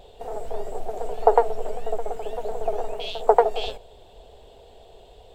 Pond Life
This was recorded at Lake Haridas in Fryers Forest, October 2010 after ten years of drought. Water at last! Listen closely and you can hear the dragon fly wings as they flutter past.
pond, Water, field-recording, australian, nature, insects, lake, birds, dragon-fly, atmos, Australia, frogs